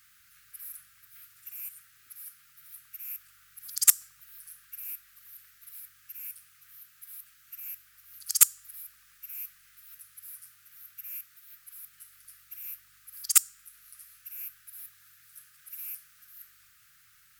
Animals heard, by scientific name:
Parasteropleurus perezii